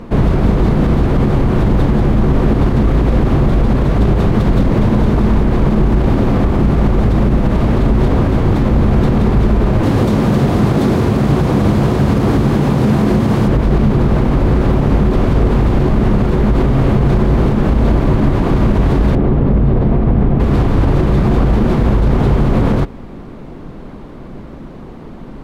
Roomtone Hallway upstairs Spinnerij Rear
Rear recording of surround room tone recording.
roomtone, sounddesign